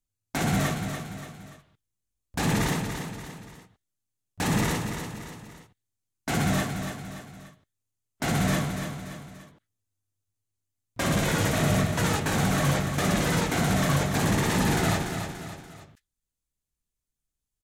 An m41a pulse rifle firing
aliens, rifle, pulse, m41a